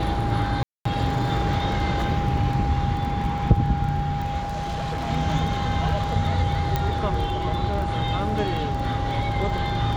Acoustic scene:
street